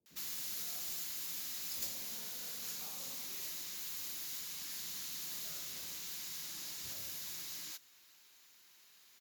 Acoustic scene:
cafe